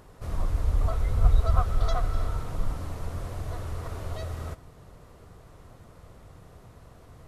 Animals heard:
Canada Goose